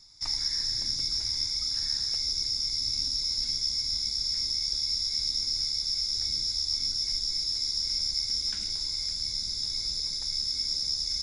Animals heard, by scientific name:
Boana albopunctata